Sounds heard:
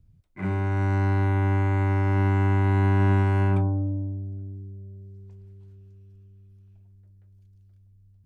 bowed string instrument, musical instrument, music